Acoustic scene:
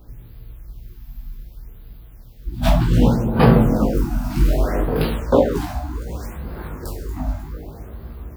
elevator